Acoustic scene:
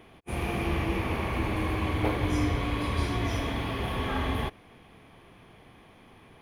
subway station